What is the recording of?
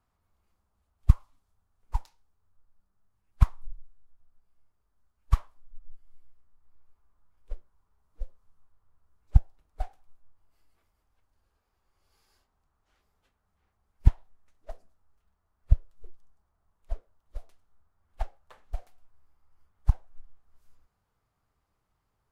Whip Dry
Whip, Metal, Whoosh